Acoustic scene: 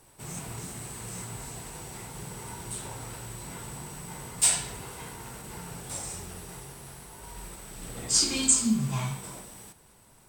elevator